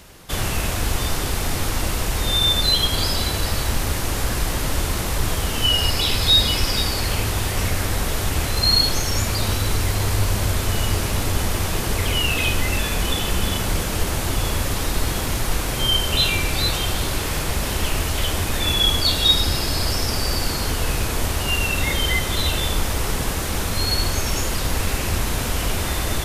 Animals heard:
Hermit Thrush, Orange-crowned Warbler